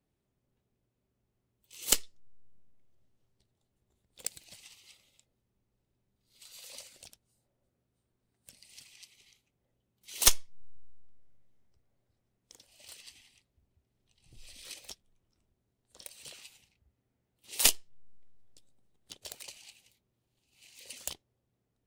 Medium tape measure drawn out and retracted. Two versions for retraction, slowly and letting go.
tool, measure